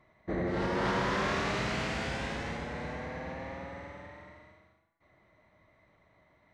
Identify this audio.
Sci-fi sound effects (29)
Sound design elements.
Effects recorded from the field of the ZOOM H6 recorder,and microphone Oktava MK-012-01,and then processed.
Sound composed of several layers, and then processed with different effect plug-ins in: Cakewalk by BandLab, Pro Tools First.
I use software to produce effects:
Ableton Live
VCV RACK 0.6.0
Pro Tools First
abstract, opening, metal, transformer, Sci-fi, woosh, transition, transformation, futuristic, destruction, metalic, atmosphere, morph, dark, stinger, cinematic, impact, drone, scary, moves, glitch, horror, background, hit, rise, game, noise